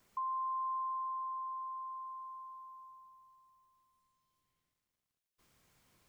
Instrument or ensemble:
vibraphone